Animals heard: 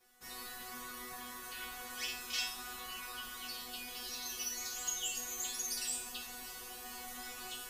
Mariqua Sunbird, White-browed Sparrow-Weaver